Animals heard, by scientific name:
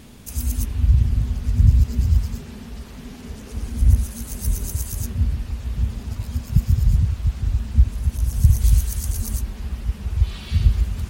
Pseudochorthippus parallelus